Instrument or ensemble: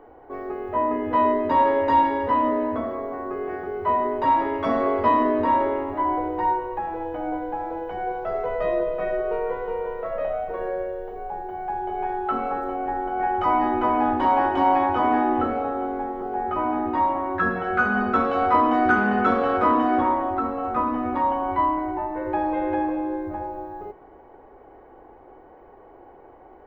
solo piano